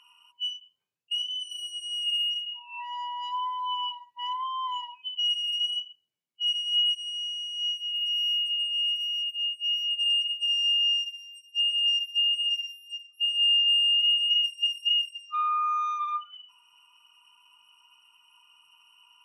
Hearing Aid type feedback generated by a small Radio Shack amp & speaker and a cheap mic.
Recorded for use in the play "House of Blue Leaves" by John Guare.
acoustic-feedback, Feedback, high-pitch, Hearing-aid